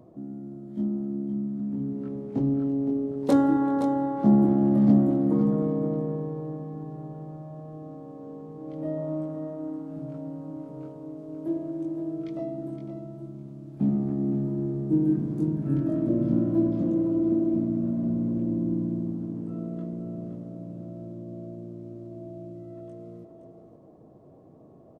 Dark Night - Piano Sad Mood Drama Slow Chill Thriller Cinematic Experimental Modern Atmo Music Surround
Thriller, Drama, Film, Surround, Keys, Experimental, Movie, Atmosphere, Mood, Night, Modern, Chill, Slow, Cinematic, Piano, Horror, Sad, Music, Dark, Ambient, Atmo, Ambience